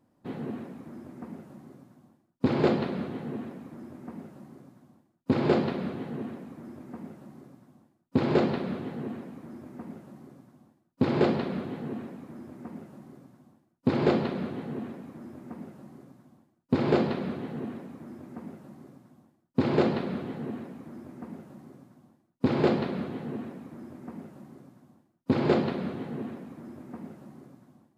1 Minute sample loop of a fireworks explosion field recording, Easter Saturday, Neutral Bay, Sydney, Australia.